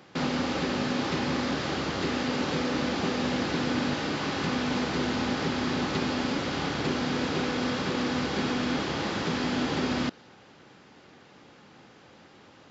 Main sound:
slide rail